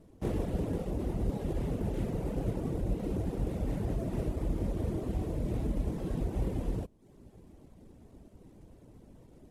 Subway train arrival, doppler, doors opening, underground, ambience, pressure release